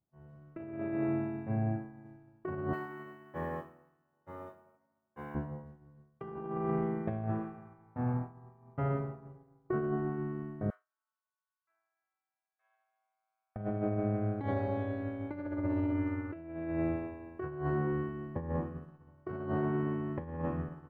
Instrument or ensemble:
solo piano